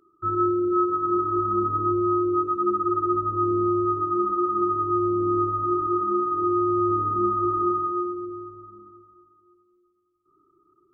High Resonance Patch - G#2
This is a sample from my Q Rack hardware synth. It is part of the "Q multi 006: High Resonance Patch" sample pack. The sound is on the key in the name of the file. To create this samples both filters had high resonance settings, so both filters go into self oscillation.